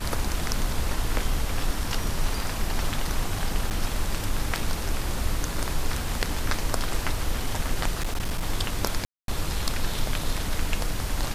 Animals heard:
Black-throated Green Warbler, Blue-headed Vireo